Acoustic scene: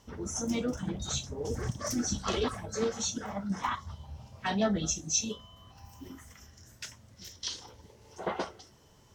bus